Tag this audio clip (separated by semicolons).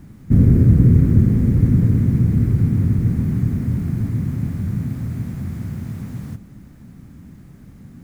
phase-vocoding; granular; viola; soundhack; repitch; processed; low; uplift; cinematic; maxmsp; ableton-live; synthesis